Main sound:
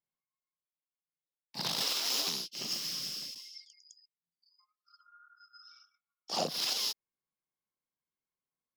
sneeze